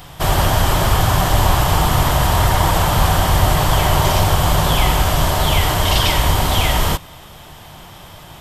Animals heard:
Northern Cardinal